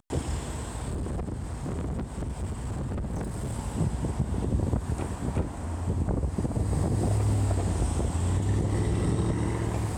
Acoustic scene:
street